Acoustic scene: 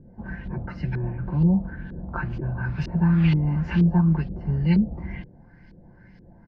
car